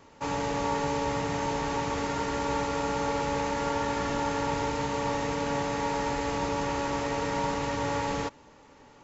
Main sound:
fan